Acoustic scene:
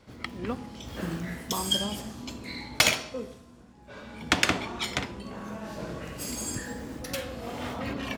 restaurant